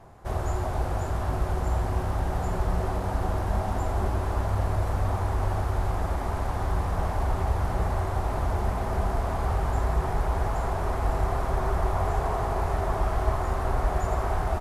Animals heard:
Black-capped Chickadee